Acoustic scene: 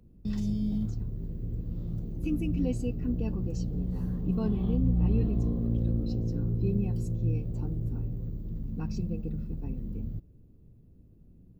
car